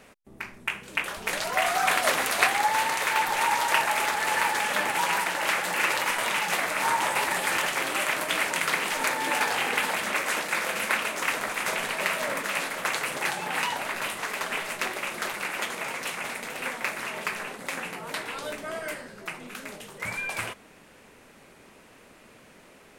applause medium int small room intimate house show
applause, house, int, intimate, medium, room, show, small